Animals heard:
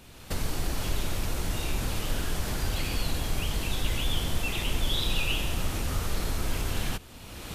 Eastern Wood pewee, Red-eyed Vireo, Scarlet Tanager